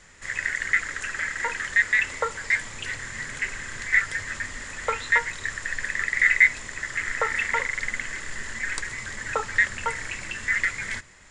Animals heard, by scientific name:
Boana bischoffi, Boana faber, Boana leptolineata, Sphaenorhynchus surdus